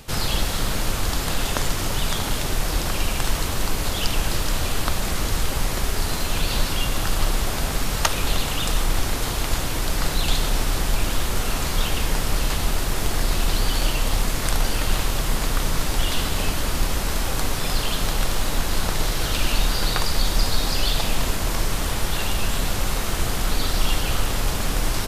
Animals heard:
Ovenbird, Red-eyed Vireo